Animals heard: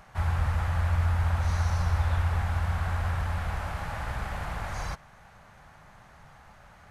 Gray Catbird